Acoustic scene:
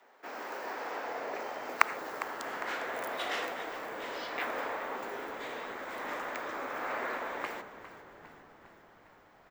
residential area